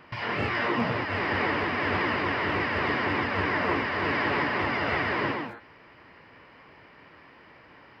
6505 granulated 5 (phaser guns)
Please refer to the first sample and previous samples in this sample pack for a description of how the samples where generated.Using longer grain settings on the granulator plug-in created what sounds like a two fleets of battle ships firing at each other!
laser-guns, space-battle, space-guns, special-effect